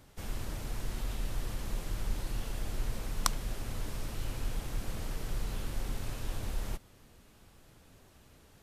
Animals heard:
Red-eyed Vireo